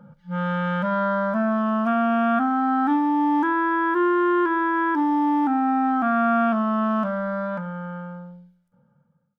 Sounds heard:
wind instrument and woodwind instrument, musical instrument, music